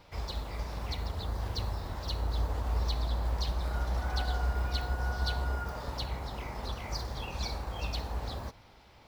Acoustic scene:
park